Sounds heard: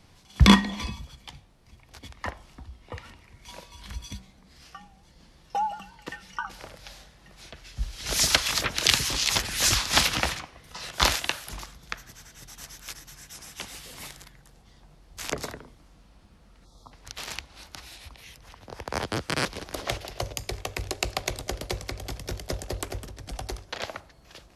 cutlery dishes, keyboard typing